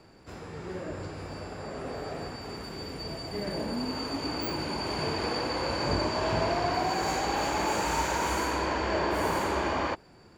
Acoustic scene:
subway station